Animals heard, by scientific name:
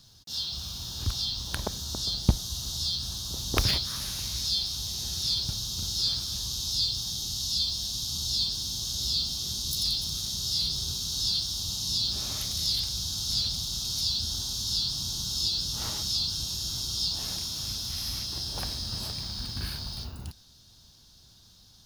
Neotibicen winnemanna